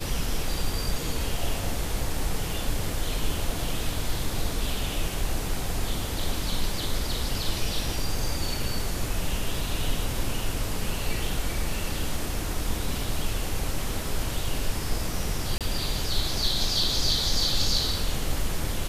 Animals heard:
Black-throated Green Warbler, Ovenbird, Red-eyed Vireo